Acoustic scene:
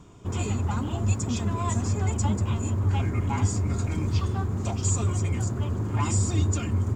car